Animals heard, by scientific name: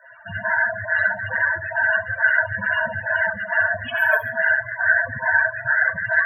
Leptophyes albovittata